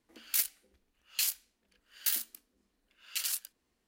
essen mysounds chiara
abacus movements hard
Essen, germany, mysound, object